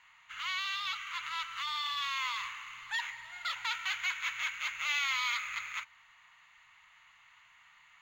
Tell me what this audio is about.
Cackling witch toy recorded with B1 microphone.
cackle, female, toy